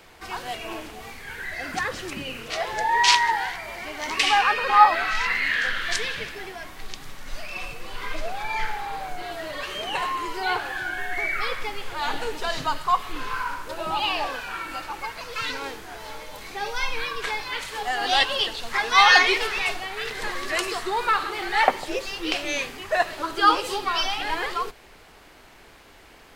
Children playing on a playground in a park (german and ohter languages)
Playground, children, german, outdoor, park, play, playing, playschool, sandbox, yard